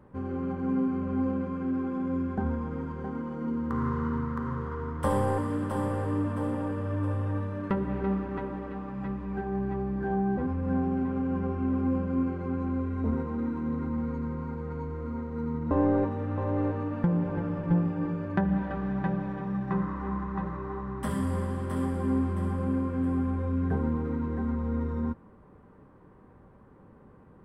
Cinematic guitar loop and fx 002
Cinematic guitar loop and fx.
Synths:Ableton live,Silenth1,Synth1
electronic, music, chord, synth, loop, electric, acoustic, ambience, pads, fx, Cinematic, original